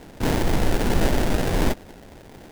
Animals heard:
Red-eyed Vireo, Veery